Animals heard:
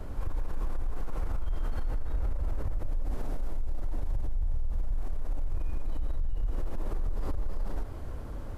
Hermit Thrush, Northern Parula